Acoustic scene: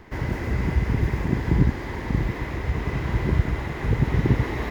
street